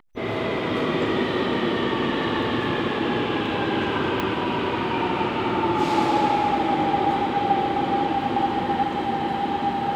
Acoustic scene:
subway station